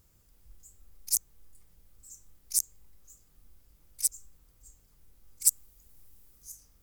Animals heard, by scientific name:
Eupholidoptera garganica